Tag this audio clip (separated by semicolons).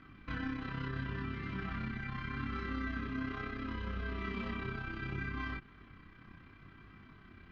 The; Space; Flower